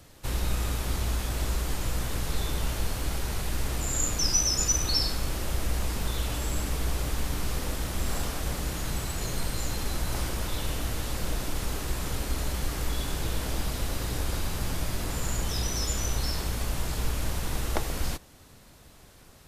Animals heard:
Blackburnian Warbler, Blue-headed Vireo, Brown Creeper, Yellow-rumped Warbler